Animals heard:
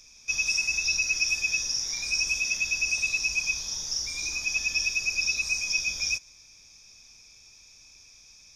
Purple-throated Fruitcrow